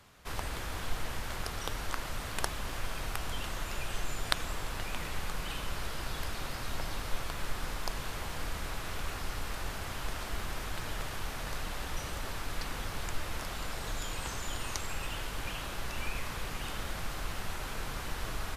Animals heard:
American Robin, Blackburnian Warbler